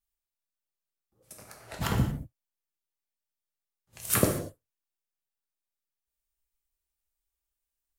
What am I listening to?
Recording of me closing a book a few times in the most detailed way i could
Recorded with Sony HDR PJ260V then edited with Audacity